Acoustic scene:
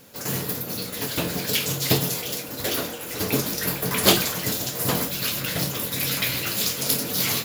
restroom